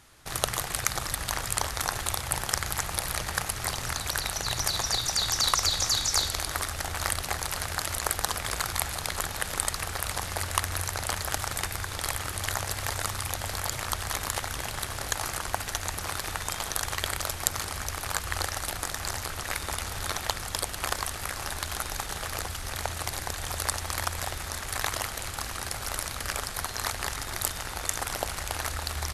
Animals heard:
Ovenbird